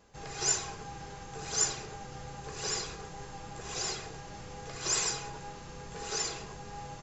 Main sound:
slide rail